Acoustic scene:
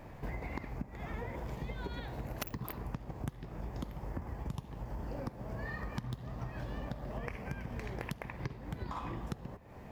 park